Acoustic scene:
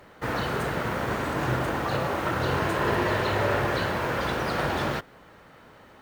residential area